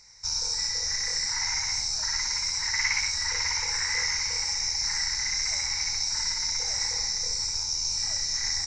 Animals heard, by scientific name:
Boana albopunctata, Boana lundii, Physalaemus cuvieri